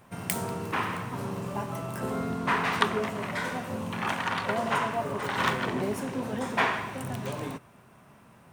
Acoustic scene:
cafe